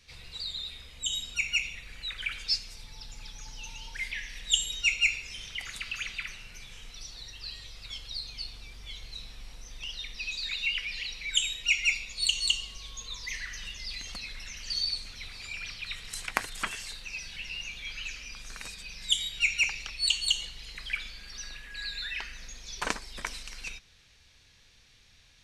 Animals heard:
Apapane, Hawaii Akepa, Iiwi, Japanese Bush Warbler, Omao, Red-billed Leiothrix, Warbling White-eye